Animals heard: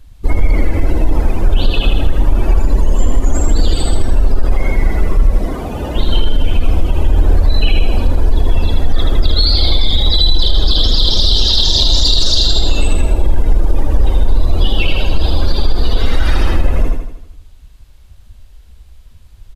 Blackburnian Warbler, Eastern Wood pewee, Ovenbird, Red-eyed Vireo